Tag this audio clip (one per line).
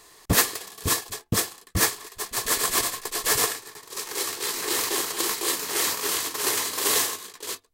game
glass
rhythm
mancala
swirl
metal
clatter